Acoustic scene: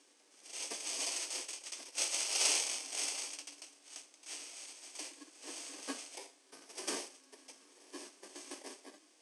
kitchen